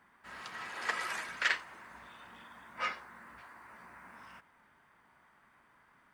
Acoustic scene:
street